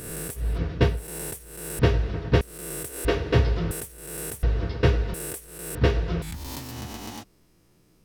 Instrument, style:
drum kit, jazz